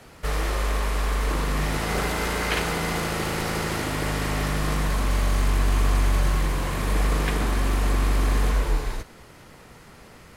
motor car
The sound of a engine starting.
campus-upf, car, engine, UPF-CS13